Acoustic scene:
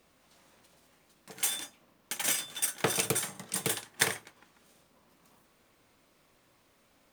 kitchen